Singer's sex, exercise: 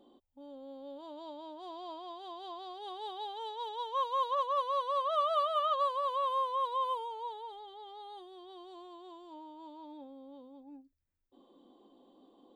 female, scales